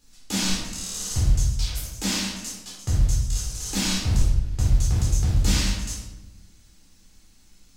dubstep drumloop crunch glitch 140BPM
A dubstep drumloop created in FL Studio.
I hope you enjoy!